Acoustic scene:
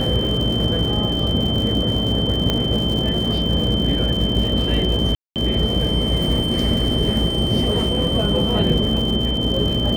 subway